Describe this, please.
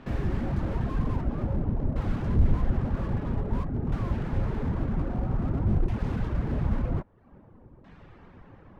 Schoolyard-Helsinki-spring
A schoolyard in suburb of Helsinki. One class has a break outside, probably agegroup in 7-9. Spring 2020, light rain almost mist, some birds and traffic. Occasional drip of rain from a tree above. Reflections from nearby buildings, faint rumble of main street in background.
Stereo AB pair Line Audio CM3 -> Tascam HD-P2 -> normalization
ext, helsinki, field-recording, atmo, kids, traffic, urban, birds, school